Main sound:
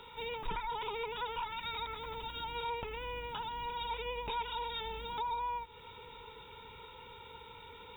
mosquito